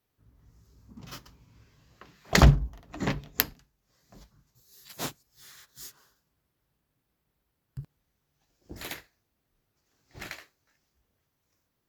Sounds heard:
window open close